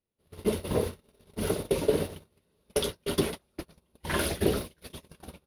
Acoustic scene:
kitchen